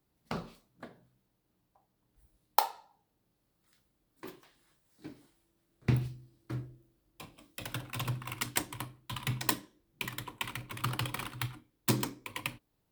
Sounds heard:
footsteps, keyboard typing, light switch